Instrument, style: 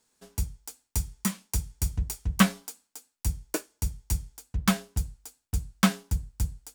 drum kit, rock